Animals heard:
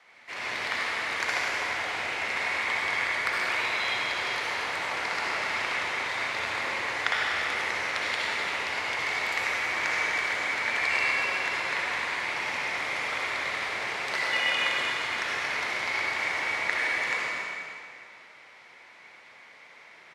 Northern Cardinal, Wood Thrush